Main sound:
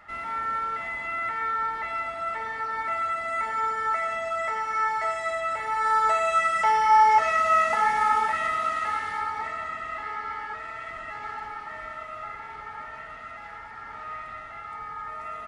siren